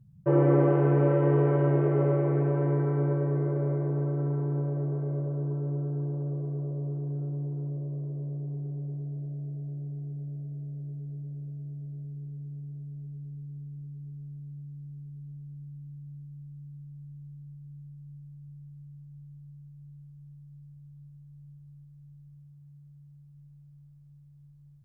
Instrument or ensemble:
gong